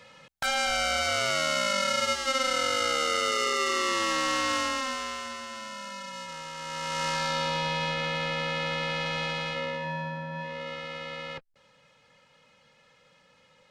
sound created for science fiction film. created with a minimoog.